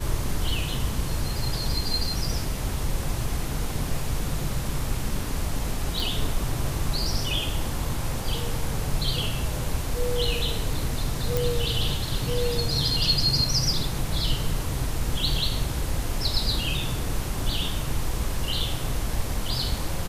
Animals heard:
Mourning Dove, Ovenbird, Red-eyed Vireo, Yellow-rumped Warbler